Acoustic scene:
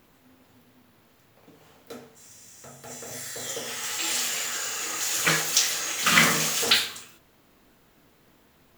restroom